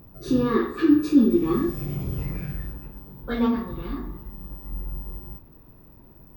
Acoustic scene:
elevator